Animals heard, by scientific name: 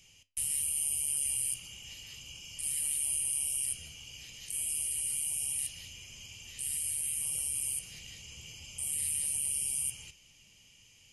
Neoconocephalus nebrascensis